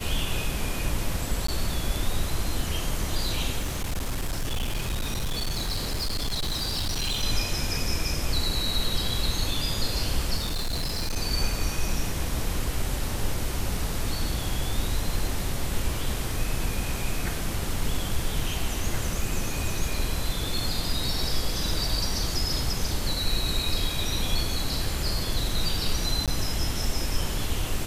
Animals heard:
Black-and-white Warbler, Eastern Wood pewee, Red-eyed Vireo, Tufted Titmouse, Winter Wren